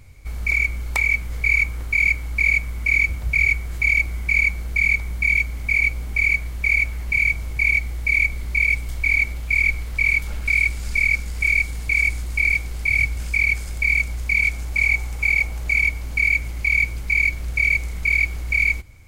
2016-08-05-Sprinkler-Car-Crickets-Dog-Thunder
Ambient recording made at night. One can hear a cricket, a sprinkler, car, thunder, and a dog barking.
Sonic Studios DSM-6 > Sony PCM-M10.
ambience, car, crickets, night, sprinkler